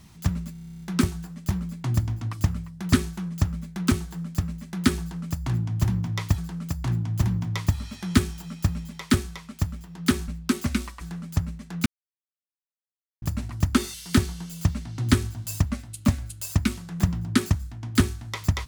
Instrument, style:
drum kit, rock